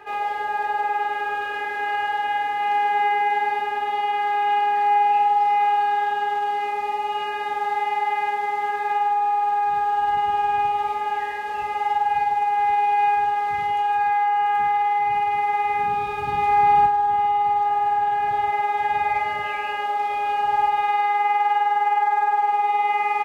Loudest test of Sirenes this year in Bratislava, Slovakia as I heard through opened window. Recording is slightly windy. I used Nagra Ares-M with red mic.